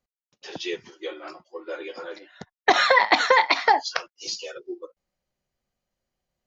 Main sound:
cough